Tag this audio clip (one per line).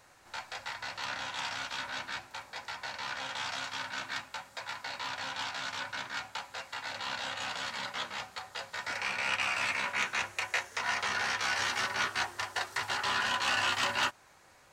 concrete
mixer-electricmachine-man
work